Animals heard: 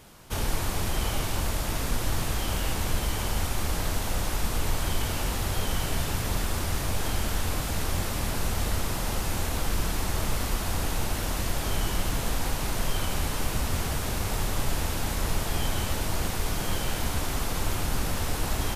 Blue Jay